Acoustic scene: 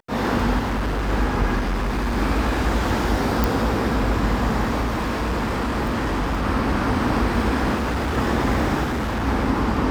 street